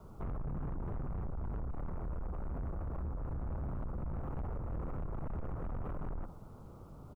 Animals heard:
Eastern Wood pewee, Hermit Thrush